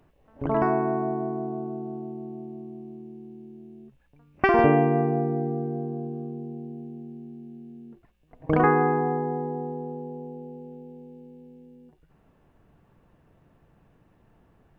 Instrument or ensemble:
electric guitar